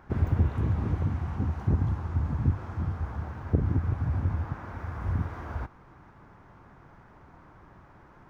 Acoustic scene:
street